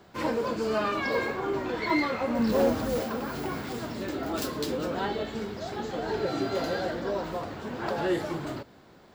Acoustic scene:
park